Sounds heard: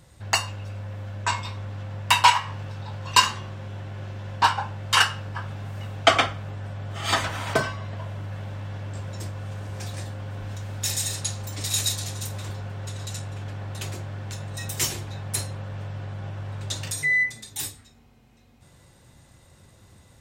cutlery dishes, microwave